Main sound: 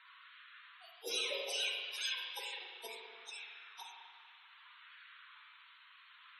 cough